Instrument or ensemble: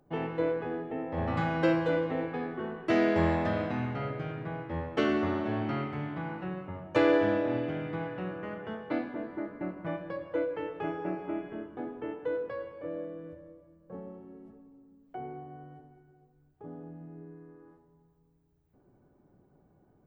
solo piano